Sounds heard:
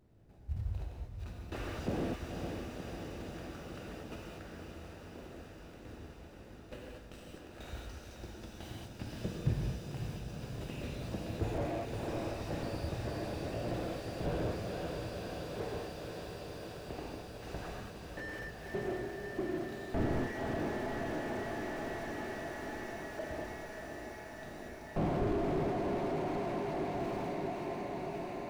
cutlery dishes, footsteps, microwave